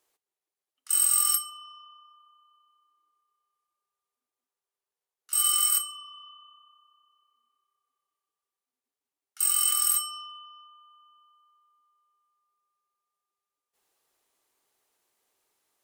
Ring Bell
Ringing, Antique, Bell, Plate